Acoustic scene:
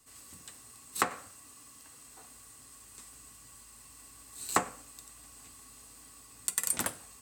kitchen